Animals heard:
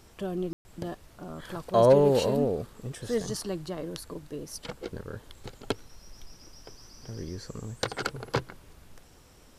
Blackburnian Warbler